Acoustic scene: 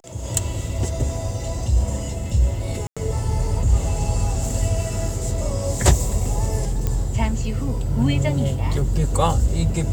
car